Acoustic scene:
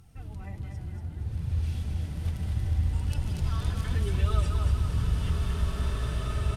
car